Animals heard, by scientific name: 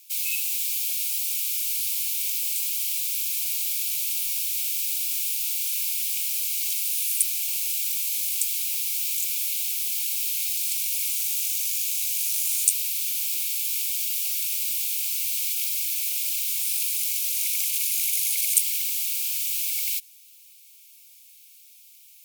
Acrometopa macropoda